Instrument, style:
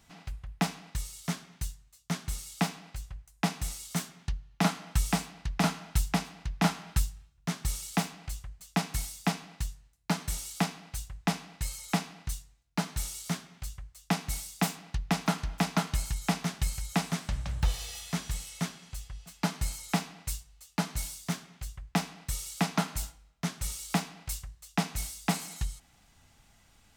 drum kit, afrobeat